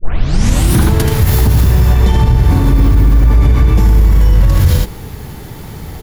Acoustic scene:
car